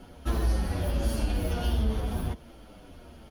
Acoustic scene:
crowded indoor